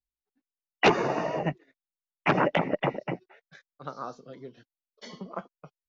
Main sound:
cough